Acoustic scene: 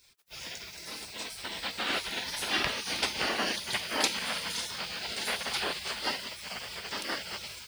restaurant